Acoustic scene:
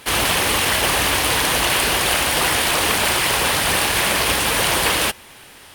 park